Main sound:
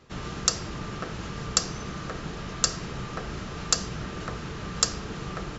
valve